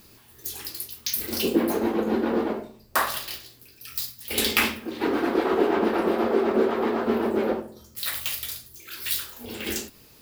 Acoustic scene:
restroom